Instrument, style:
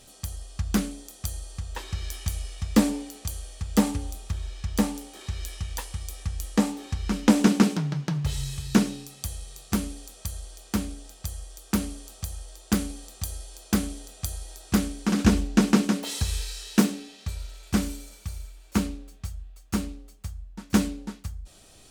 drum kit, rock